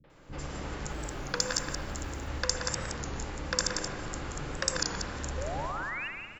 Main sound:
valve